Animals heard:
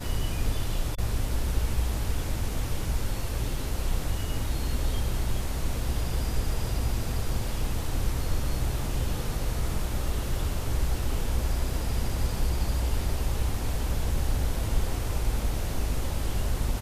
Dark-eyed Junco, Hermit Thrush